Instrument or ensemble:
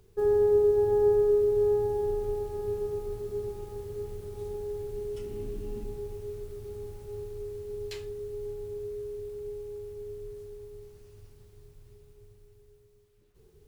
grand piano